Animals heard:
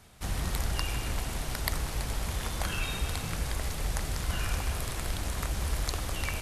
Wood Thrush